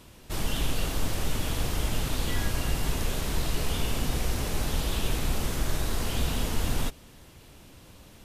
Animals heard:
Red-eyed Vireo, Wood Thrush